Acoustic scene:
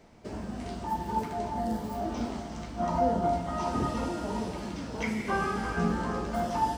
cafe